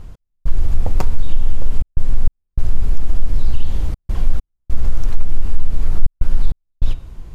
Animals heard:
Ovenbird, Red-eyed Vireo